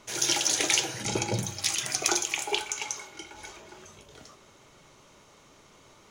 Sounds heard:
running water